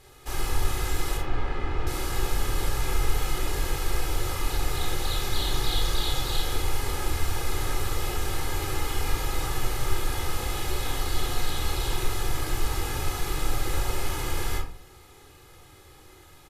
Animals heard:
Ovenbird